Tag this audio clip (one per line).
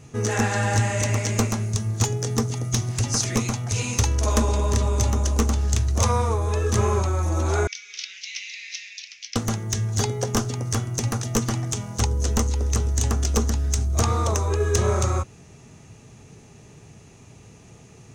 drum-beat
acapella
drums
Indie-folk
guitar
sounds
beat
acoustic-guitar
percussion
original-music
bass
indie
loops
loop
vocal-loops
Folk
looping
whistle
free
harmony
samples
synth
melody
piano
voice
rock